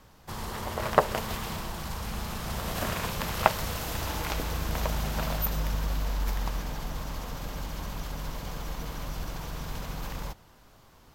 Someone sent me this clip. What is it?
tires snow ice slow
slow, ice, driving, snow, car